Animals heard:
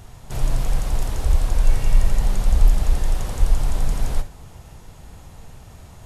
Wood Thrush